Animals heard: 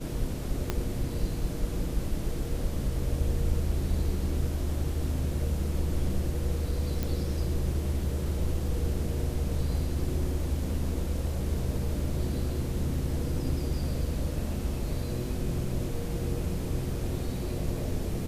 Hermit Thrush, Magnolia Warbler, Northern Flicker, Yellow-rumped Warbler